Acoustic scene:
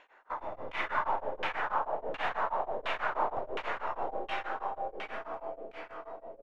restaurant